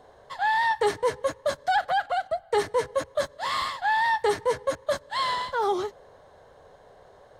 breakup vocal remix 140 bpm
I took a selection then chopped, sequenced, and leveled it to a 4-bar loop at 140 bpm. since it's all eighth notes, it could work at 70 bpm for dubstep.
Sounds freakin' nuts if you double the pitch :)
"Break up: You're sorry?" by AmeAngelofSin
female, 140, vocals, loop, bpm